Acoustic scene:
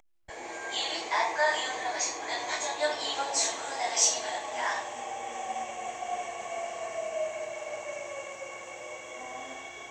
subway